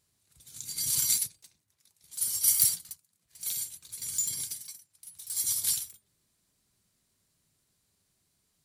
Moving cutlery.
{"fr":"Couverts 4","desc":"Bouger des couverts.","tags":"assiette couvert cuisine fourchette couteau cuillère"}
spoon, fork, knife, steel, metal, rummaging, kitchen, cutlery